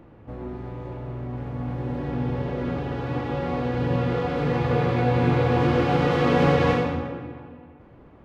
Suspense Orchestra Cluster. Key: Bm, 120 BPM